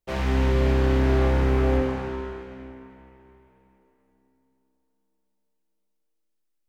braaaam7 push tg resonance
A collection of "BRAAAMs" I made the other day. No samples at all were used, it's all NI Kontakt stock Brass / NI Massive / Sonivox Orchestral Companion Strings stacked and run through various plugins. Most of the BRAAAMs are simply C notes (plus octaves).
arrival, battle, braaam, brass, cinematic, dramatic, epic, fanfare, film, heroic, hit, hollywood, inception, movie, mysterious, orchestral, rap, scifi, soundtrack, strings, suspense, tension, trailer